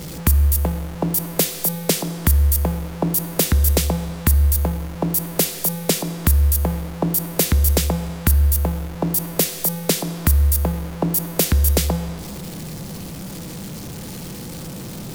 weird electronic sounding Drum loop created by me, Number at end indicates tempo
beat, drum, drumloop, electronic, idm, loop, percussion